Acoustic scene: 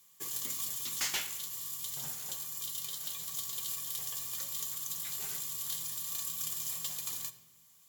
kitchen